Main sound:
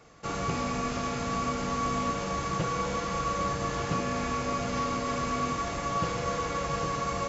slide rail